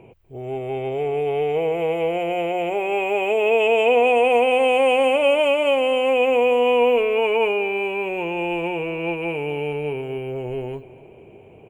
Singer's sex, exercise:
male, scales